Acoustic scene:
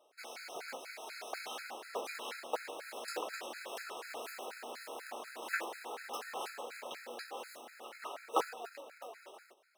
cafe